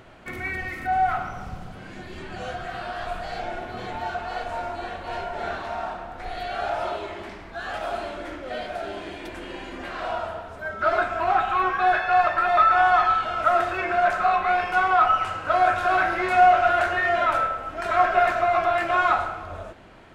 Athens demo 2008
This is a demonstration I recorded in Athens, Greece in 2008.
People passing by and shouting against the police.
Made with and H4 recorder.
athens, 2008